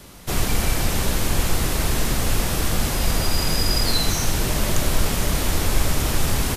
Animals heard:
Black-throated Green Warbler, Blue Jay